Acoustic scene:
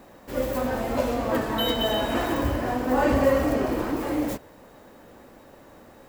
subway station